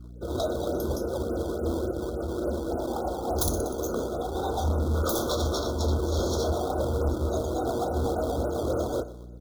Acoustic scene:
restroom